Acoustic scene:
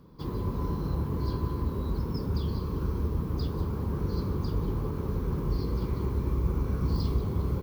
park